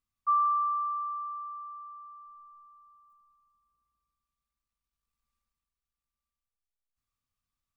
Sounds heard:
piano, keyboard (musical), musical instrument, music